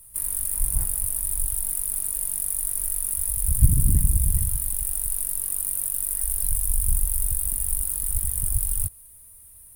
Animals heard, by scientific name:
Gampsocleis glabra